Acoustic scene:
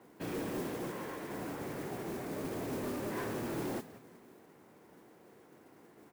residential area